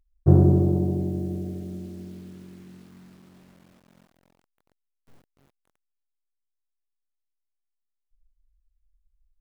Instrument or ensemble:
timpani